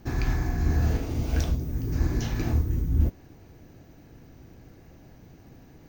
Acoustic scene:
elevator